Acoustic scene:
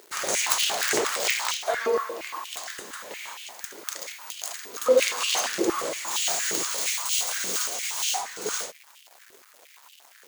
elevator